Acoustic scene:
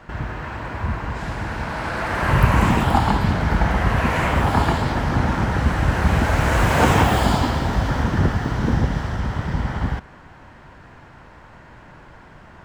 street